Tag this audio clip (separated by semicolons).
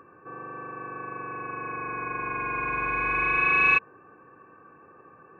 build; metallic; processed; reverse; riser